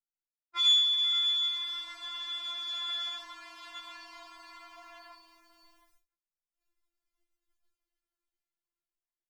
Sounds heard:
trumpet, brass instrument, musical instrument, music